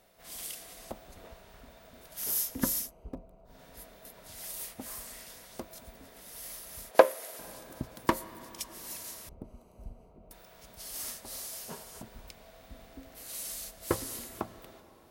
Someone searching one book in the library